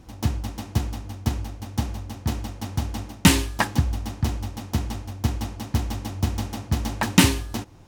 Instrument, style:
drum kit, jazz